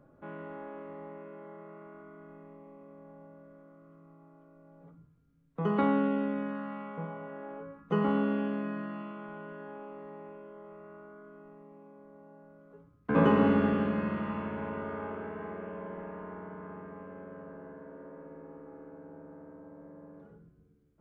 Upright Piano Dark Random 6
Playing around trying to make dark atmospheres with an upright piano. Recorded with RODE NT4 XY-stereo microphone going into MOTU Ultralite MK3.
close-mic, Rode-NT4, upright-piano, xy-stereo